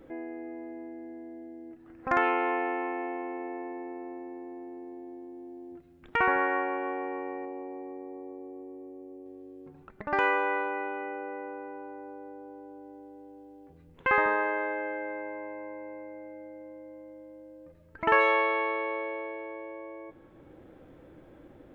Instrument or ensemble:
electric guitar